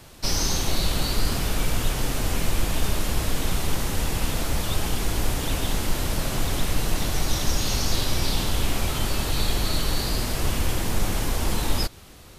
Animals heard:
Black-throated Blue Warbler, Chestnut-sided Warbler, Ovenbird, Red-eyed Vireo